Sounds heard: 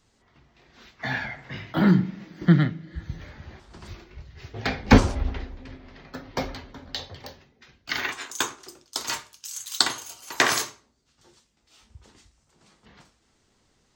door open close, footsteps, keychain